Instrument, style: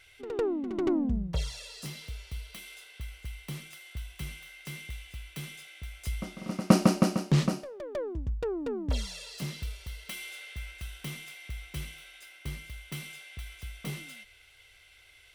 drum kit, latin